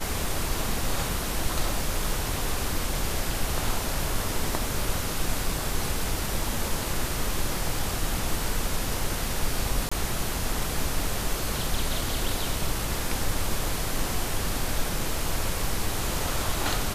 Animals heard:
Northern Waterthrush